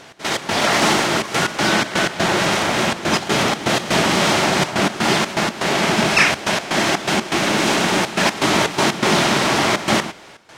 Waves, Mediterranean Sea, Rocky Beach, Crushing, Seagulls, Birds, Tourists, Powerful Waves, Rolling Rocks, Splashing, Distance 50m Above Beach, Aphrodites Rock, Cyprus, Zoom F8n, Usi Pro, 19224, 05
Recorded in Cyprus near Aphrodites Beach. The sound of the waves and the crushing waves are so very different because of the rolling rocks. After the waves crushing on the shore it creates a fantastic sound above the stones. Like a nice rolling.
beach, birds, coast, cyprus, field-recording, grinding, nature, ocean, rocks, rolling, sand, sea, seagulls, seaside, shore, stones, water, wave, waves